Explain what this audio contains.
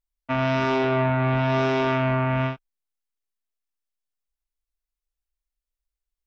Alien Alarm: 110 BPM C2 note, strange sounding alarm. Absynth 5 sampled into Ableton, compression using PSP Compressor2 and PSP Warmer. Random presets, and very little other effects used, mostly so this sample can be re-sampled. Crazy sounds.
atmospheric, bounce, club, dark, effect, electro, electronic, glitch-hop, hardcore, house, noise, pad, porn-core, rave, resonance, sci-fi, sound, techno, trance